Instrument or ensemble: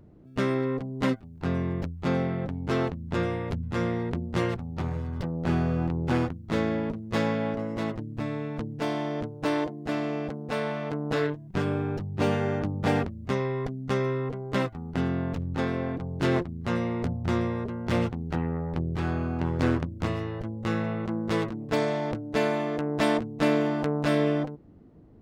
acoustic guitar